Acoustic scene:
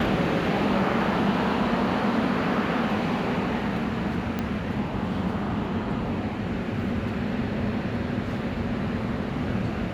subway station